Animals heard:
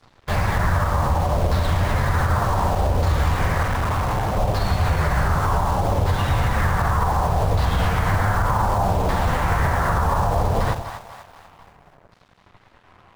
Common Yellowthroat, Ovenbird